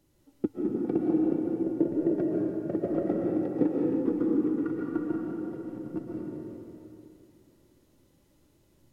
rubbing and scraping noise on a leather of a jdembe.
I'm interest about what you do with this sort of sound.
strange, scraping